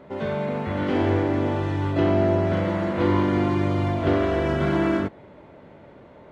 Although, I'm always interested in hearing new projects using this sample!